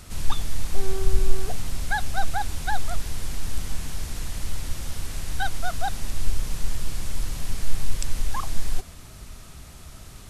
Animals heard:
Hawaiian Petrel